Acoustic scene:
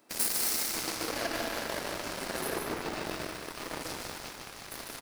subway station